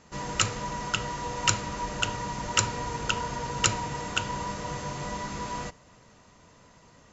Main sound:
valve